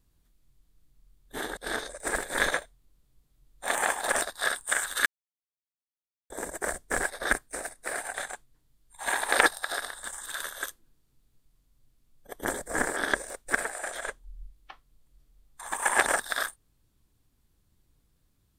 Frottement de deux pierres.
Rubbing of 2 stones.